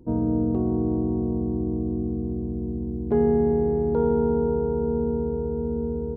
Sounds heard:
piano, keyboard (musical), musical instrument, music